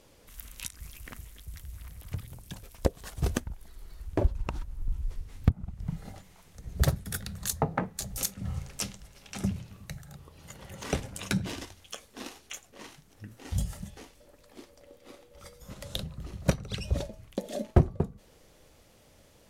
Breakfast soundscape
A recording of a breakfast setup. It is quite overdone, so that there should be way more than enough of all the sounds i tried to capture. I am sorry for the format.